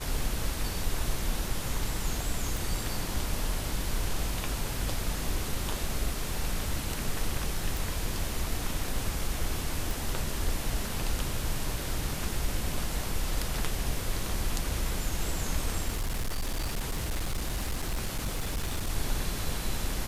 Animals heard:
Black-and-white Warbler